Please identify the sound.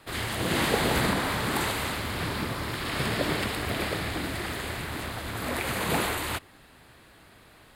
This recording was done in January 2009 at the brilliant beach of Skallingen, at the Esperance Bugt near Esbjerg / Denmark, which has been formed through the ocean´s depositings of sand within the last 300 - 400 years.
I used my OKM microphones with the A3 adapter and an iriver ihp-120 recorder.
I took a picture of the beach, which you can see here:
sea, ocean, beach